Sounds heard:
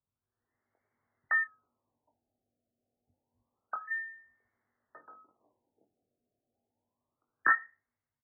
chink and clink, glass